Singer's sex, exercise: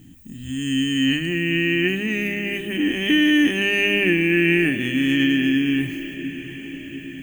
male, arpeggios